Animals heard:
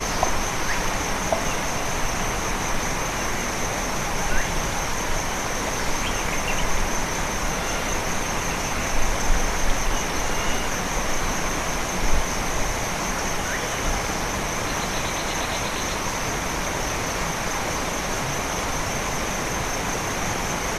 African Bare-eyed Thrush